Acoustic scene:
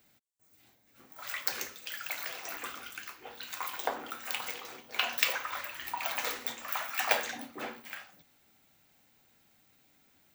restroom